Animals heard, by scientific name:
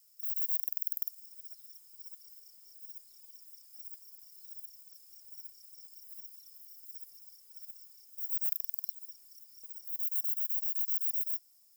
Platycleis affinis